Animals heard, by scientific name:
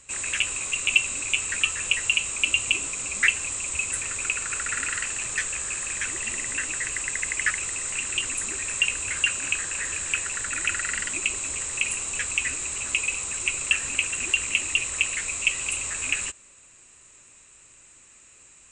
Boana bischoffi, Leptodactylus latrans, Sphaenorhynchus surdus